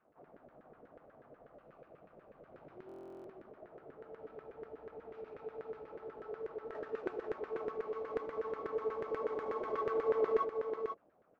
Paris Metro 002 Rear
This pack contains recordings that were taken as part of a large project. Part of this involved creating surround sound tracks for diffusion in large autidoria. There was originally no budget to purchase full 5.1 recording gear and, as a result, I improvised with a pair of Sony PCM D50 portable recorders. The recordings come as two stereo files, labelled "Front" and "Rear". They are (in theory) synchronised to one another. This recording was taken in the Paris Metro (Underground).